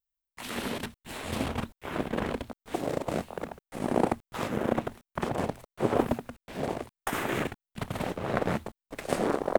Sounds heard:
walk and footsteps